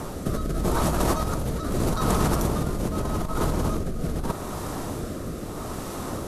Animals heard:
Canada Goose